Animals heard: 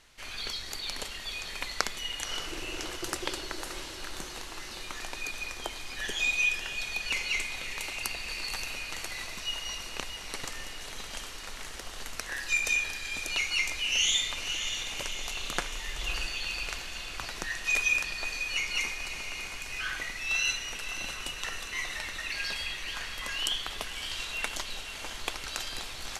Apapane, Iiwi